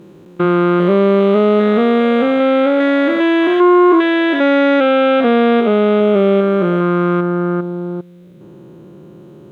Part of the Good-sounds dataset of monophonic instrumental sounds.
instrument::sax_alto
note::F
good-sounds-id::6841
mode::natural minor